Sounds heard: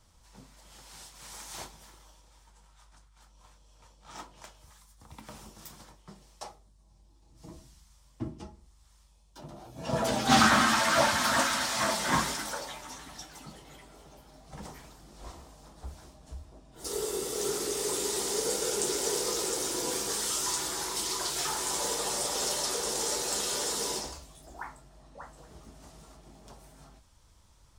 footsteps, running water, toilet flushing